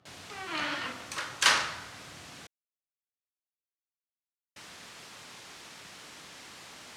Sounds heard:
squeak